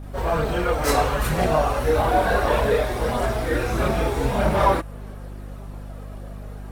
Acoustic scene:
cafe